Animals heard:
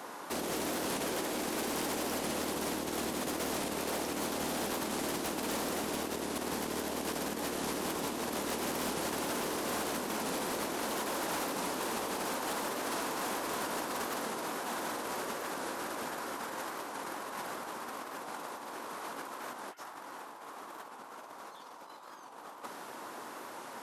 unidentified bird